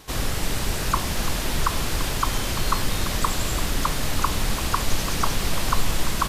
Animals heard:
Black-capped Chickadee, Eastern Chipmunk, Hermit Thrush